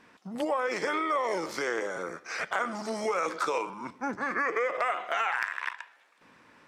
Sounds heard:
laughter, human voice